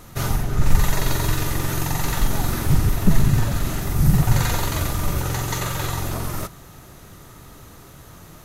work in progress - lavori in corso
recorded by Roberto Giannessi
with tascam dr100
stereo
location : civitavecchia (Rome)
date : 07 07 2009
civitavecchia, work, roma, progress